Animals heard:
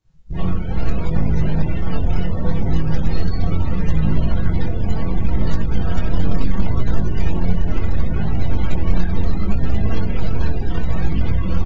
Black-throated Green Warbler